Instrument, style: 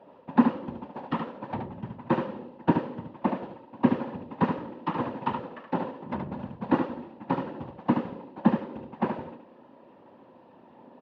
drum kit, neworleans